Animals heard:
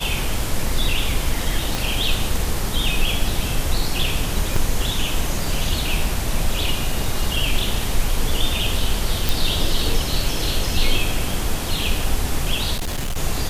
Black-and-white Warbler, Ovenbird, Red-eyed Vireo